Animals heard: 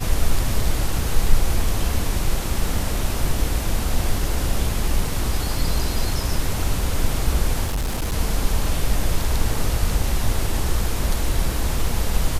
Yellow-rumped Warbler